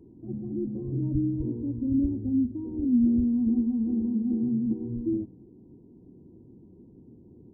A muffled tv sound effect made for a show. I used Milton's sound Tapes volume 4,Milton memory and then ran it through Audacity.